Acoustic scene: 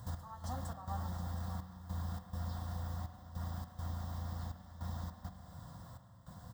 car